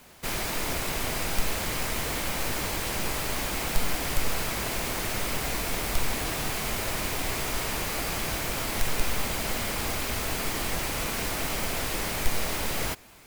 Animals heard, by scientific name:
Poecilimon antalyaensis